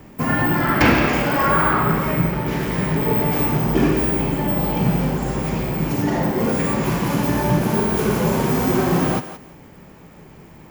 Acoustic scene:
cafe